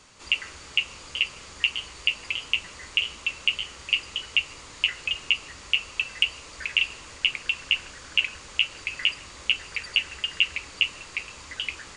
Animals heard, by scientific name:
Boana bischoffi, Sphaenorhynchus surdus